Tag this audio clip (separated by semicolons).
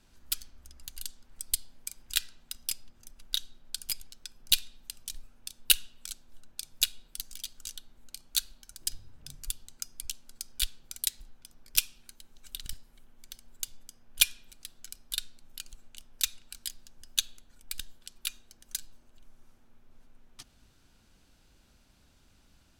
clang; steel